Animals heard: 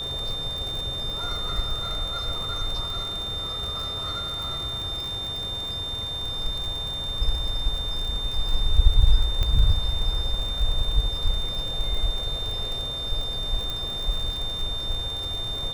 Canada Goose